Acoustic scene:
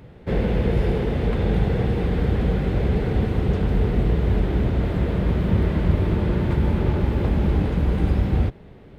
subway